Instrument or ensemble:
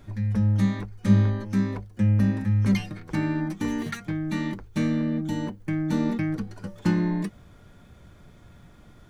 acoustic guitar